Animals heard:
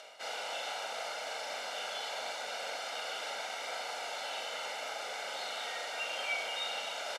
Blue-headed Vireo, Hermit Thrush